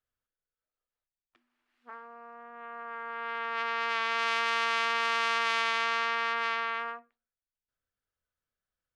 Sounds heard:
trumpet, brass instrument, musical instrument, music